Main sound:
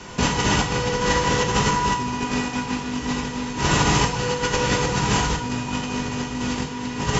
slide rail